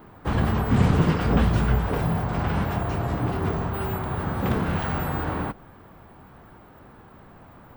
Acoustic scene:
bus